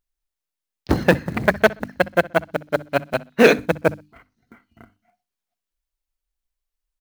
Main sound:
laughter